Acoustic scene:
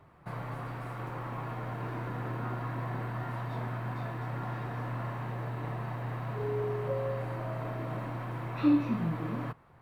elevator